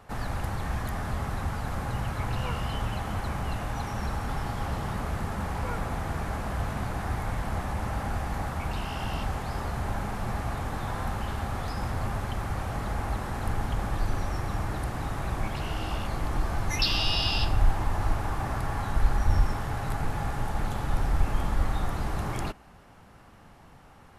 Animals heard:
American Goldfinch, Baltimore Oriole, Red-winged Blackbird